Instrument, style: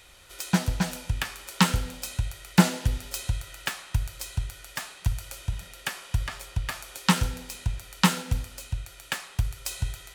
drum kit, latin